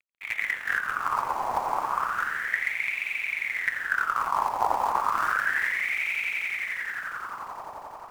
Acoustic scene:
car